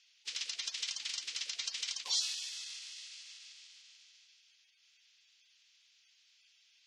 It is what it is(a MMM2006-drum sample cut up and edited)...